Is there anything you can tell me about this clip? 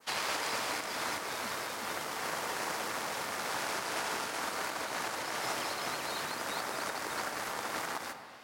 08.Rainy-Night-in-a-Tent
Recording of rain falling on the tent on a camp-site in Glen Nevis early in the morning.